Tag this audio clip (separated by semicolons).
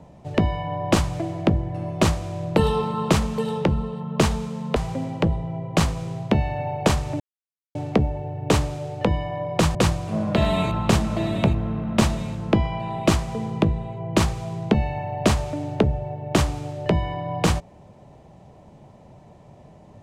techno; loop; 110bpm; original; electronic; rave; effect; snare; music; voice; fx; house; synth; Vintage; electro; panning; pan; sound; club; dance; kick; trance; beat